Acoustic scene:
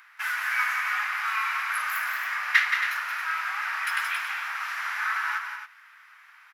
crowded indoor